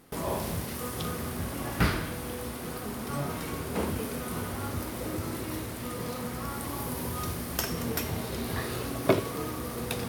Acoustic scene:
restaurant